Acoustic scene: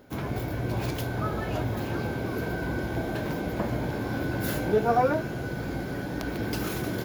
crowded indoor